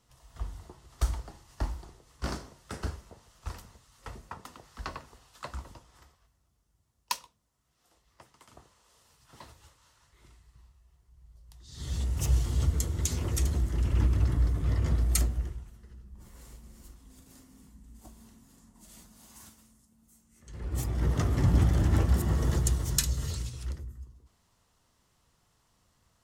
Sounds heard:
footsteps, light switch, wardrobe drawer open close